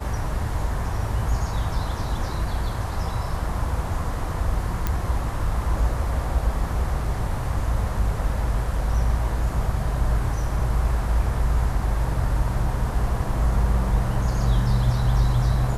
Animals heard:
American Goldfinch, Eastern Kingbird